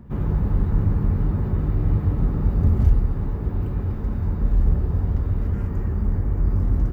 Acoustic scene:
car